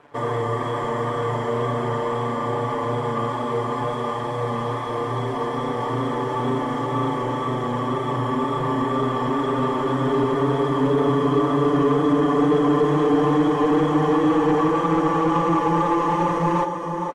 Strange Chant
My voice + paulstretch.
Recorded with Zoom H2. Edited with Audacity.
ambience, chant, cult, echo, male, mantra, om, vocal, voice, weird